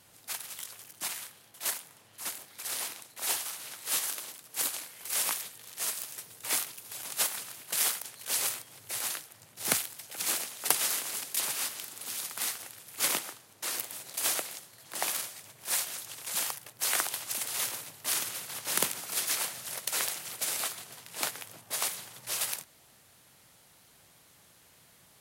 Woodland Walk Through Leaves
Woodland walk through dried leaves across the path
wood, scrunch, walk, leaves, twigs, footsteps